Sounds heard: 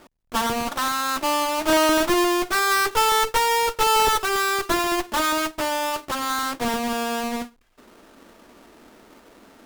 trumpet, brass instrument, musical instrument, music